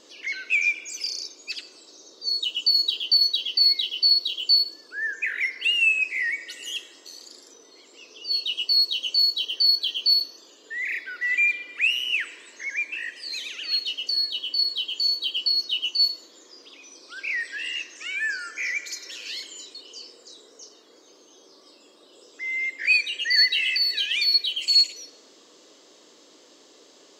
Spring Sound Safari 19/04/2022
This is a sound safari of birds heard during a short walk. The recordings are in the same sequence as encountered. The main birds that can be heard are (with approximate times):
00:00 Blackbird (can also hear blue tit and wood pigeon in the background)
01:27 Blue tit (with great tit and wood pigeon in the background)
02:08 Blue tit and great tit (a pheasant can be heard in this section)
03:16 Great tit, blue tit and blackbird (with crow and song thrush in the background)
04:26 Blackbird (with great tit and chiffchaff in the background)
07:30 Nightingale
The birds were mostly in trees and bushes along the route.
This was recorded with a parabolic microphone and a Zoom F6.
This was a noisy environment on a normal work day. Some reduction in noise has been achieved by applying a high pass filter, though not for the nightingale as this was a good volume and the background noise did not intrude.
birds, nature, field-recording, spring, birdsong, sound-safari